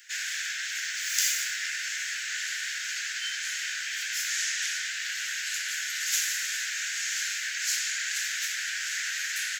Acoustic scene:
subway station